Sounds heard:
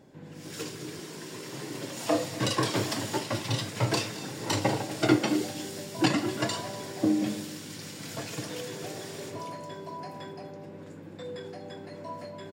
cutlery dishes, microwave, phone ringing, running water